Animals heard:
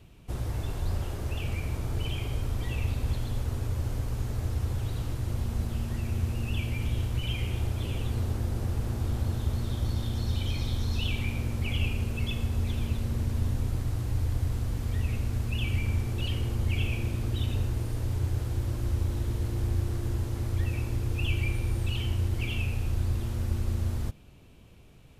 American Robin, Ovenbird